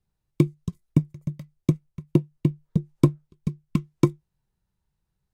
bongo thing short
short sample of a bongo like device sounds with various drum patterns
bongos, rhythm, percussion, drum